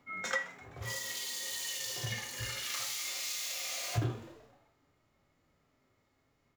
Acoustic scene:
kitchen